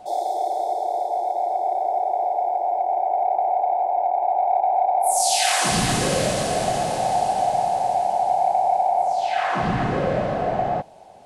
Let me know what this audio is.
Some kind of long space wooshes \ drone style.